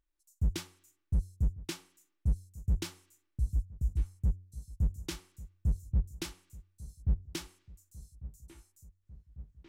On Rd Bruce 4
Taken from a our On road Bruce project, made to go along with a slap base line. Mixed nicely
hip-hop, kick, on-rd, On-Road, thumpy